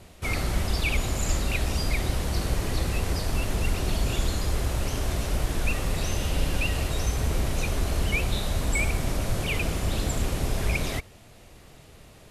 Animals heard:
Cedar Waxwing, Gray Catbird